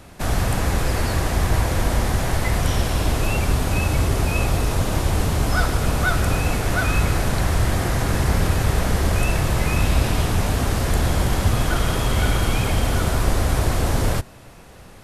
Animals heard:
American Crow, Tufted Titmouse